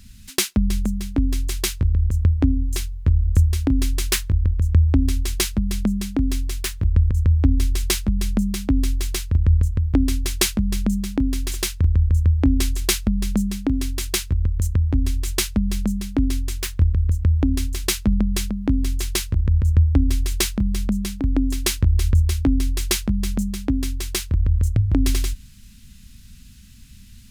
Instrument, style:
drum kit, latin